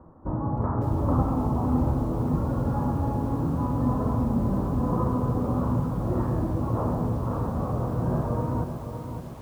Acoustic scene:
cafe